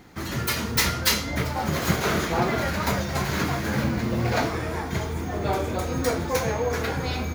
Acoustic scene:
cafe